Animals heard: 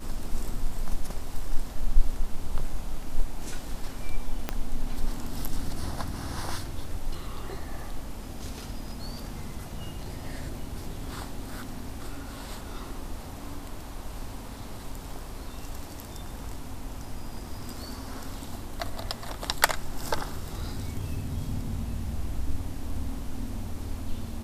Black-throated Green Warbler, Hermit Thrush